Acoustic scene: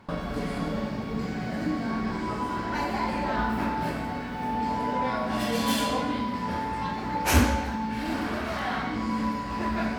crowded indoor